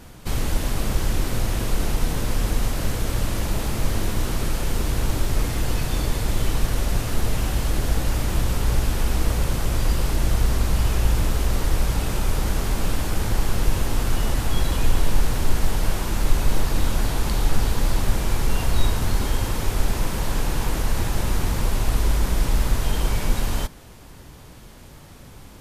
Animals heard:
Hermit Thrush, Ovenbird